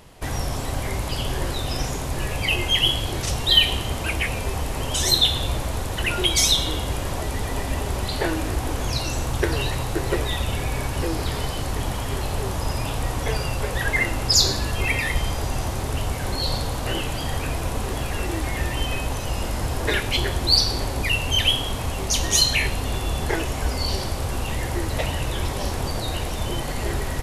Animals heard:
Gray Catbird, Wood Thrush